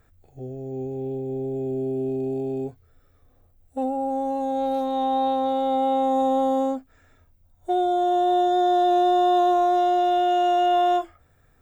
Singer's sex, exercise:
male, long tones